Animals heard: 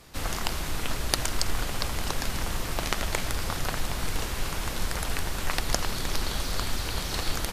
Ovenbird